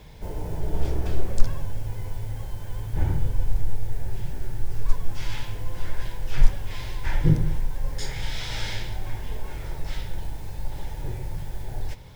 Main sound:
mosquito